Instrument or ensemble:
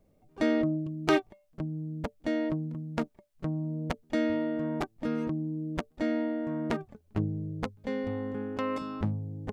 acoustic guitar